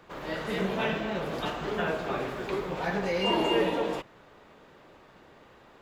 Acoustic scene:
subway station